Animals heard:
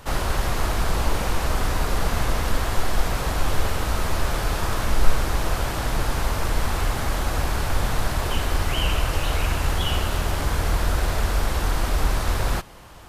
Scarlet Tanager